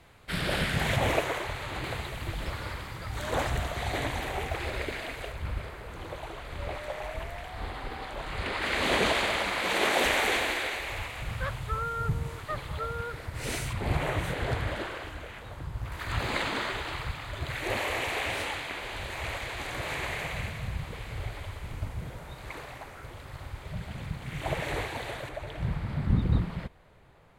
Beach near Oban
The sands of Ganavan are only a couple of miles north of Oban, apart from a stupid holiday housing scheme a great beach. It was just too windy to record and thanks Graeme for the sound affects :-) . OKM binaural microphones with A3 adapter into R-09HR recorder.